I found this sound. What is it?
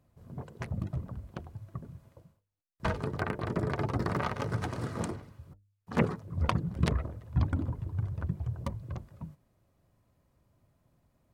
Water and bubbles pressuring through tube
Water being pushed back and forth through a tube interacting with air bubbles to make weird sounds.
For the geeks:
pipe, gurgle, drain, bubbling, thick, stream, water, blood, bubbles, flow, fluid, liquid, tube, gargling, pressure, air